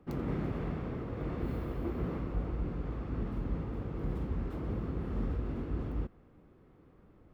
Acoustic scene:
subway